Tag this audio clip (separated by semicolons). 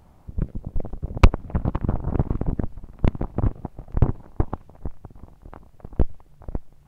interference; city; sewer